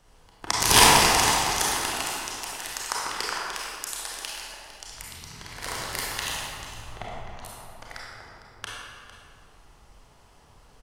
the sound of someone's bones getting chrunch